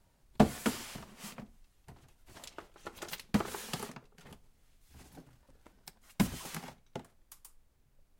11 Manipulation with the Hardcover files
Putting hardcover into the book shelf.
Panska, Czech, Hardcover, Office, CZ, files